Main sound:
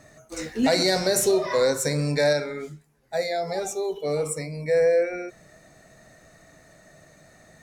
sigh